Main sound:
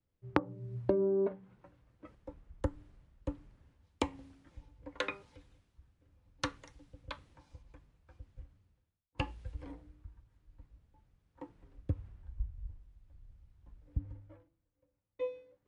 violin